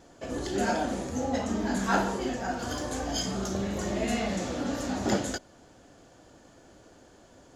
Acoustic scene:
restaurant